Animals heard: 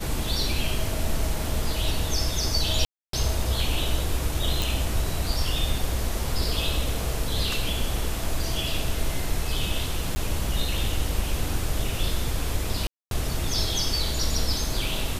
Indigo Bunting, Red-eyed Vireo